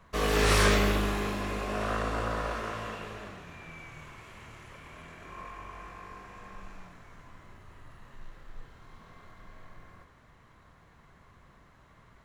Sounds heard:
engine